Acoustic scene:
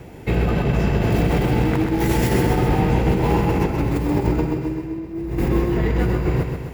subway